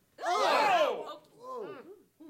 Small crowd being startled